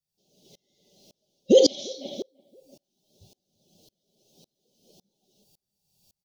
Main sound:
sneeze